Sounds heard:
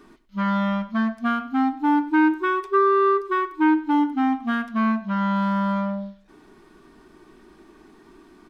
wind instrument and woodwind instrument, musical instrument, music